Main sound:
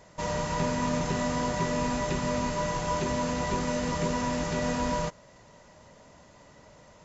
slide rail